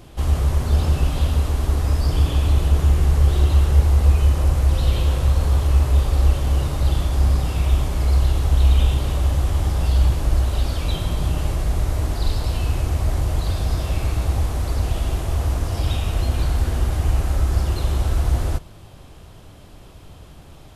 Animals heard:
Red-eyed Vireo